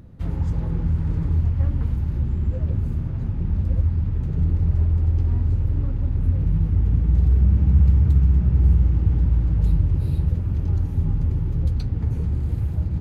This is the recording I made while traveling in a bus in 500t. 500t is one of the longest bus routs in İstanbul.